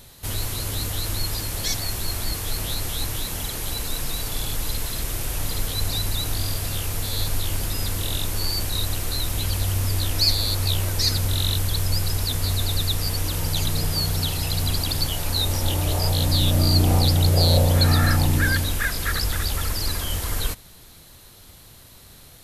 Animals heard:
Erckel's Francolin, Eurasian Skylark, Hawaii Amakihi